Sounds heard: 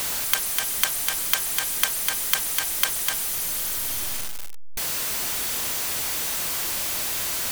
clock, mechanisms